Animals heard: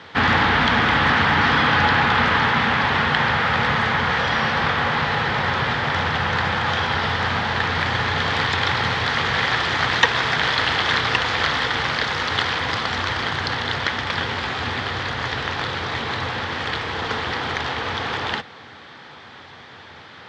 Gray Catbird